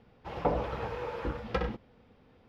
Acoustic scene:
kitchen